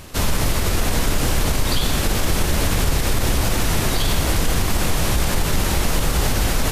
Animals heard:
Yellow-bellied Flycatcher